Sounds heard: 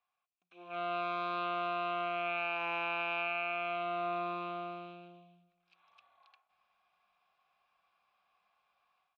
wind instrument and woodwind instrument, musical instrument, music